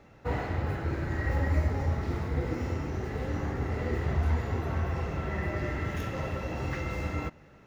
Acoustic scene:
subway station